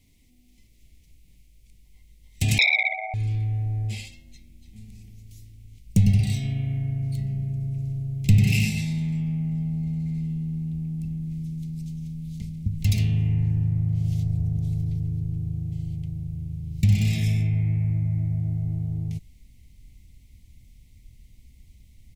Guitar Experiment
Dropping smartphones on the strings of a guitar. Also rubbing them on it.
Recorded with Zoom H2. Edited with Audacity.
experiment, experimental, guitar, instrument, musical, string